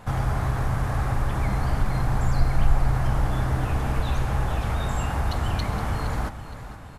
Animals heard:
Gray Catbird, Red-winged Blackbird